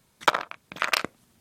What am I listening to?
wood impact 15
A series of sounds made by dropping small pieces of wood.